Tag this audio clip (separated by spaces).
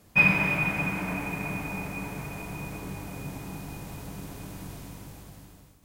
string piano sustain detuned